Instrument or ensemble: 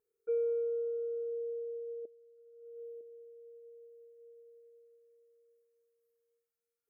hand chimes